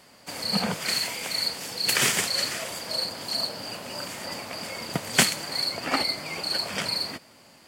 20190510.grazing.horse.71
The noises an old horse made while he grazed. Crickets and birds in background. Audiotechnica BP4025 into Sound Devices Mixpre-3. Recorded near Aceña de la Borrega (Caceres Province, Extremadura, Spain)